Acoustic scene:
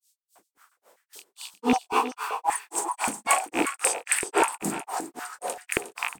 elevator